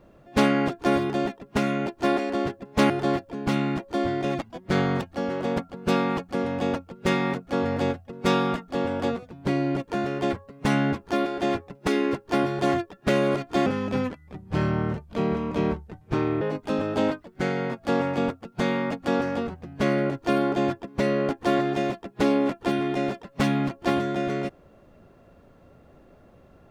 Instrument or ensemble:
acoustic guitar